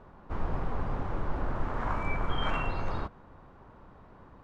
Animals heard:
Hermit Thrush